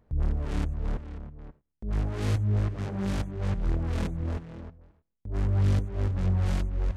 Subtle Sweeper-140bpm
sounds, 8-bit, loops, samples, synth, drums, hit, drum, game, music, video, digital, loop, sample, chords, awesome, melody, synthesizer